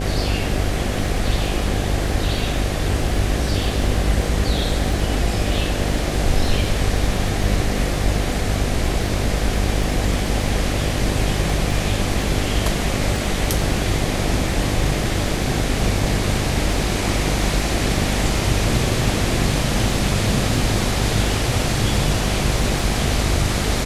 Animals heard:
Red-eyed Vireo